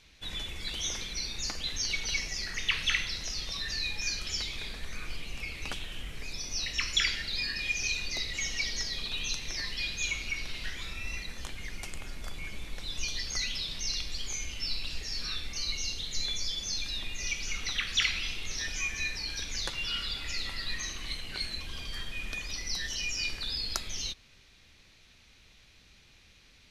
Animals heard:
Iiwi, Omao, Warbling White-eye